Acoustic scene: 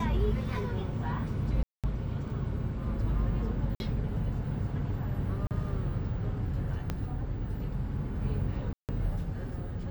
bus